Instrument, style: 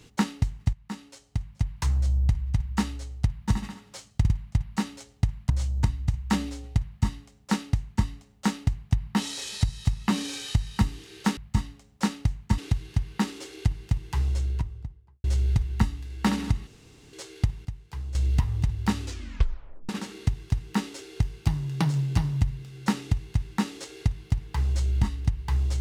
drum kit, latin